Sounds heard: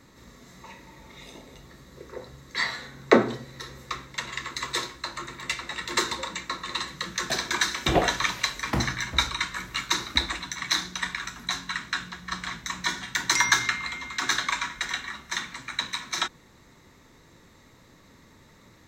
cutlery dishes, keyboard typing, phone ringing